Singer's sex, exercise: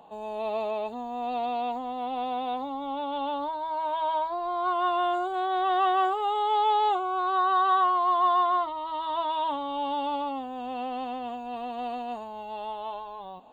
male, scales